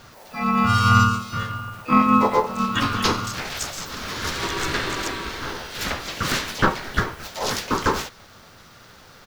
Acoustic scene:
elevator